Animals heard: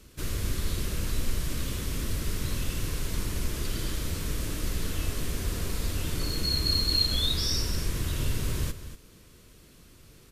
Black-throated Green Warbler, Red-eyed Vireo